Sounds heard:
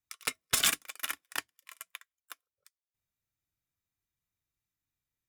crushing